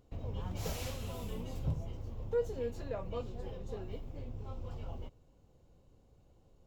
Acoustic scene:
bus